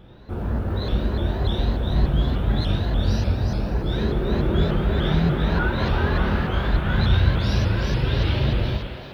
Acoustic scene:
residential area